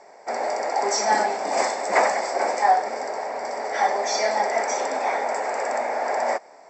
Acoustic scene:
bus